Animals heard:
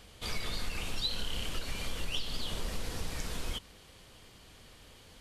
Apapane, Hawaii Elepaio